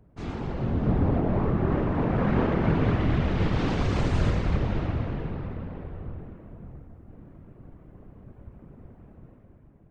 Synth Scary Note Pitch Slides Down Reverb